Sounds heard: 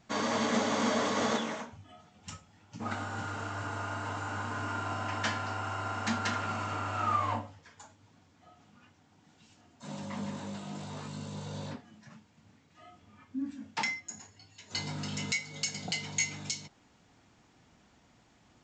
coffee machine, cutlery dishes